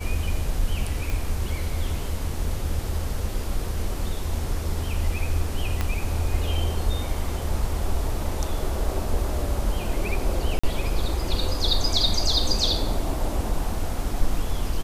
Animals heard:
American Robin, Hermit Thrush, Ovenbird